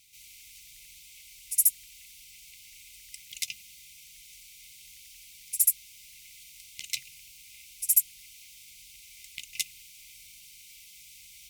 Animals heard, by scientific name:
Pholidoptera fallax